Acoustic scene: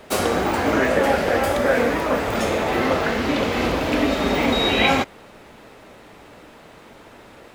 subway station